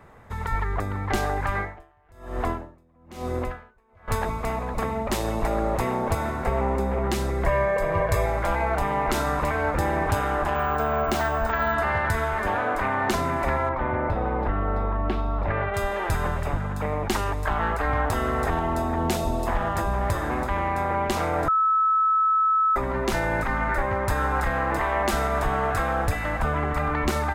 Kicked out some old school 60' shoo-op for ya'll. 120 BPM key of G.